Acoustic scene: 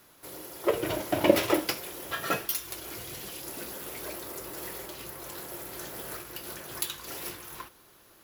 kitchen